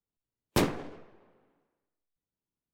EXPLODE FIRECRACKER
Firecracker explosion. Recorded by a Sound Devices 302, Olympus LS100 and a Sennheiser MKH60